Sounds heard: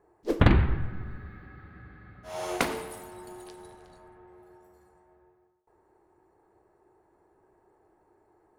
shatter, glass